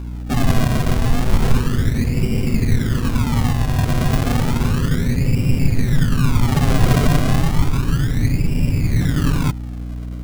Ambient sound of nature in alley near the village.